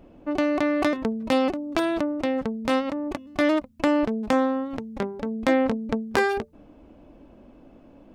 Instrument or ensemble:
acoustic guitar